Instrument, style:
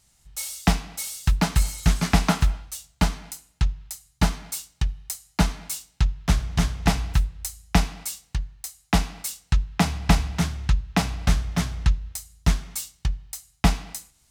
drum kit, rock